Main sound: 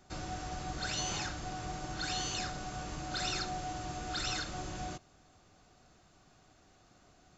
slide rail